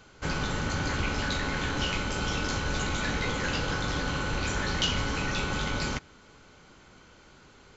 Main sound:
pump